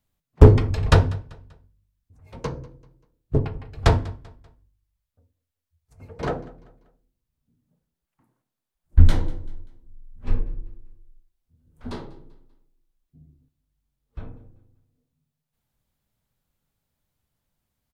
Heavy Bunker's Door
Several different openings, closings, bangs etc. Different recording positions in the file!
Mic: 2x Neumann KM184
Preamp: Millennia HV-3D
metal, open